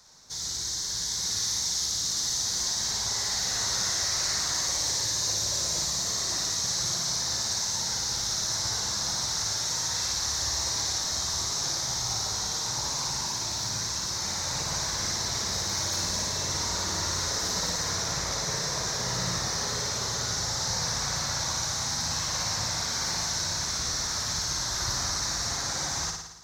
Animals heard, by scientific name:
Magicicada tredecassini